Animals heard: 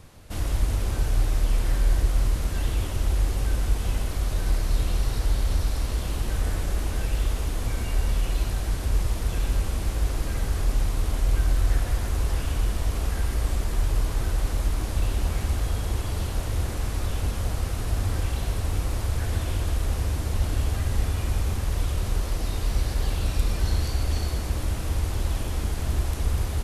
American Robin